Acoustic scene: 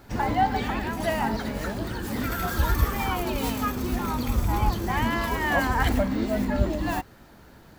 park